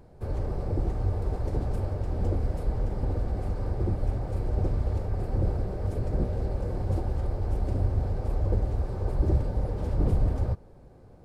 night passenger wagon 4
Ride in the passenger wagon at night. Conductor clank dishes. Creaking door.
Recorded 30-03-2013.
XY-stereo.
Tascam DR-40, deadcat
train, night, conductor, passenger-wagon, passenger, wagon, railway, rumble, travel, trip, dishes, clank, noise